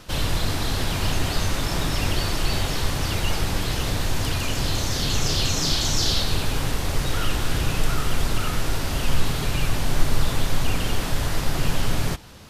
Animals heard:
American Crow, Indigo Bunting, Mourning Warbler, Ovenbird, Red-eyed Vireo